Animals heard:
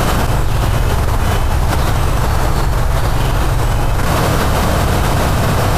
Cedar Waxwing, Red-breasted Nuthatch